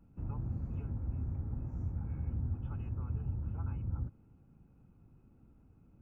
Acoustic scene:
car